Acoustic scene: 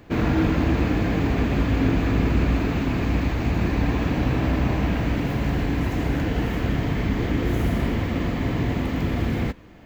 street